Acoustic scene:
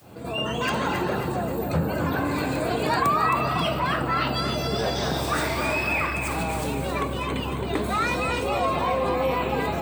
park